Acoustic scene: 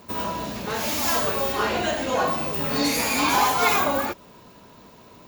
cafe